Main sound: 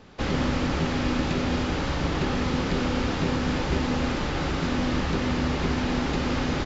slide rail